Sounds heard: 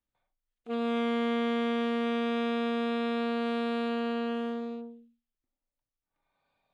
wind instrument and woodwind instrument, musical instrument, music